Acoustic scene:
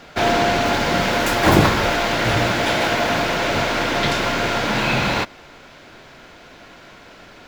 subway